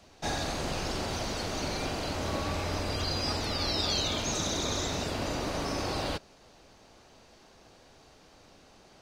Morning in Tingo, Peru, rooster
Early Morning in Tingo, a small village in the Northern Andes of Peru.